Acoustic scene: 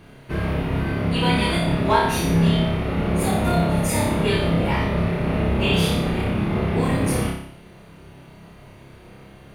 subway